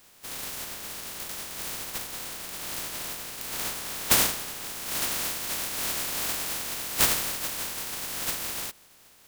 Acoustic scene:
cafe